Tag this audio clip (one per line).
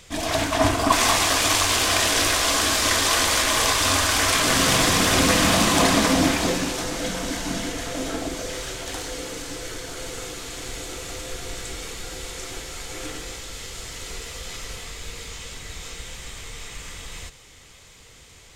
bath
bathroom
Flush
Toilet
Water
WC